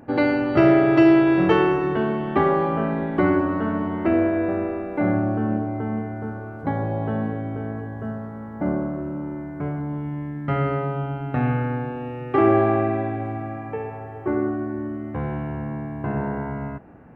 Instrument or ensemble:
solo piano